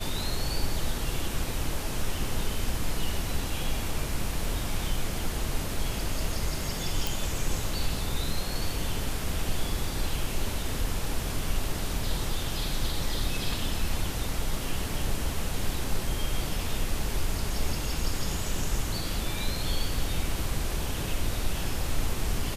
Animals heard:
Blackburnian Warbler, Eastern Wood pewee, Hermit Thrush, Ovenbird, Red-eyed Vireo